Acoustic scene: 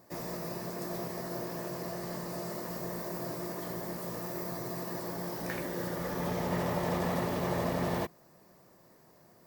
kitchen